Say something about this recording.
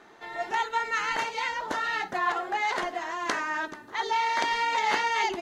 SUDAN SONGS EL OBEID
Mono. Recorded with basic Uher tape-recorder. In El-Obeid, Sudan, women and men (Zandé ?) sing several types of songs.
voices, clapping, field-recording, songs, Sudan, Soudan, people, guttural